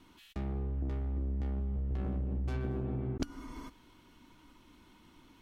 Surachai Morphagene Reel
"Created and formatted for use in the Make Noise Morphagene. The sounds contain elements that I’m drawn to like dynamics, distortion, rhythm, and artifact noise. If users are looking for noise floors, breathing drum loops, and grimy textures, hopefully they will find it inspiring or useful enough to let it occupy the 64.7 MB of space on their MicroSD cards."
dynamics, drumloop, grimy-texture, rhythm, distortion, morphagene